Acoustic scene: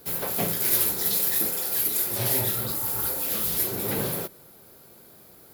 restroom